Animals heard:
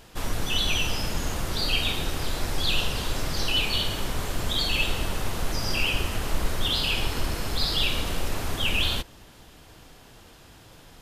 Black-throated Green Warbler, Ovenbird, Pine Warbler, Red-eyed Vireo